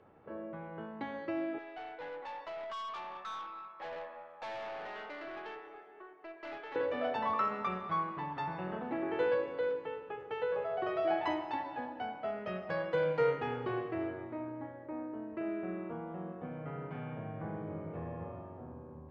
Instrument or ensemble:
solo piano